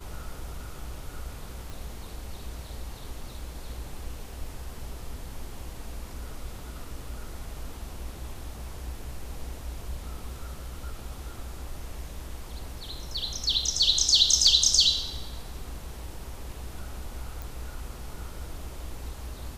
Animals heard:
American Crow, Ovenbird